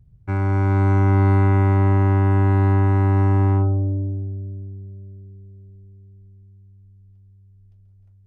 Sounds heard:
bowed string instrument, musical instrument, music